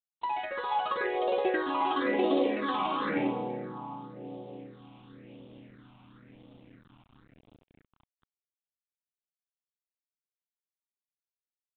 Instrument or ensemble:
dan tranh